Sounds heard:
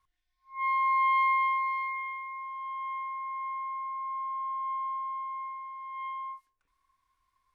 wind instrument and woodwind instrument, musical instrument, music